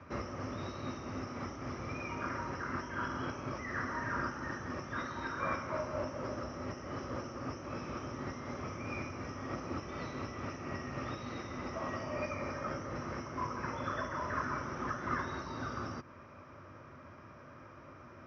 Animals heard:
Black-faced Antthrush, Hauxwell's Thrush, Piratic Flycatcher, Pygmy Antwren, Spot-winged Antshrike, Thrush-like Wren